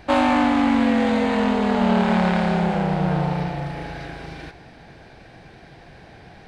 July 1st 2009 Wednesday. Thunderbolt 1000T near the entrance to the Sand Island Recreational Area doing a monthly 40 second alert test. You can also hear another Thunderbolt 1000T off in the distance fire up.